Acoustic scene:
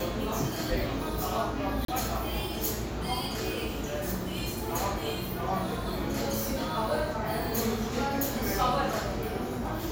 cafe